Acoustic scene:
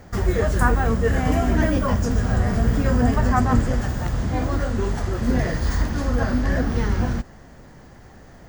bus